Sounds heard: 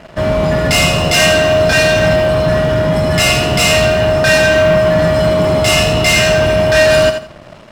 bell